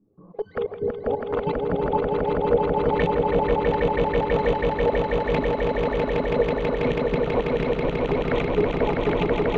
Human funk 1
The sounds in this loop are not edited, only volume and/or length, so you hear the raw sounds. I cannot credit all the people who made the sounds because there are just to much sounds used. 124BPM enjoy ;)
groove, loop, strange, weird